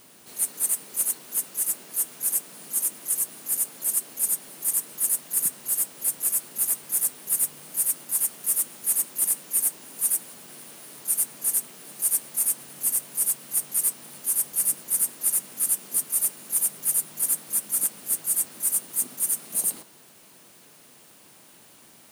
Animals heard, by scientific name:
Liara magna